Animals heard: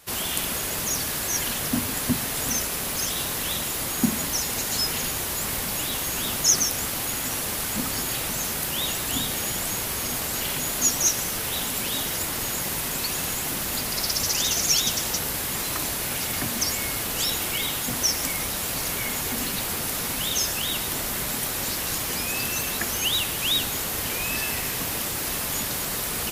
Blue-naped Mousebird, Little Weaver, Red-backed Scrub-Robin